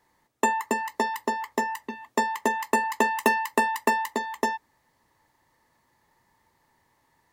The sound that a comic makes when a character is looking around.